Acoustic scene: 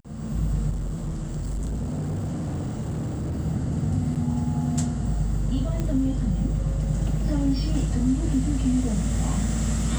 bus